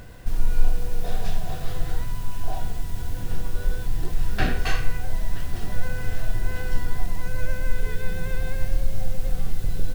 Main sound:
mosquito